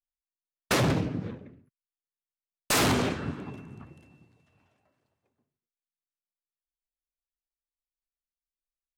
Mortar Shots
Explosive mortar shell shooting.
firing, war, gun, shoot, army, soldier, killing, shooter, military, live-fire, fire, attack, shooting, kill, weapon, first-person-shooter, technology, mortar, warfare, fps